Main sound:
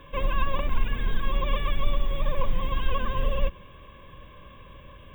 mosquito